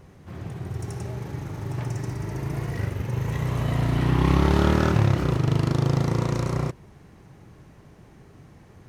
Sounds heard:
motorcycle, motor vehicle (road), vehicle